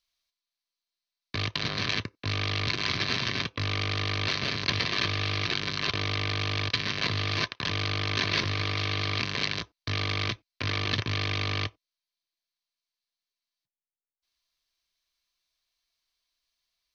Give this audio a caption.
Guitar Hum with Plasma Pedal
Hum of Plugging in an electric guitar with distortion from a plasma pedal - this thing is awesome. more sounds to come.